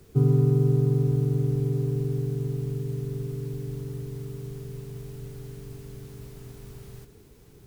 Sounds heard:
strum, guitar, plucked string instrument, musical instrument, music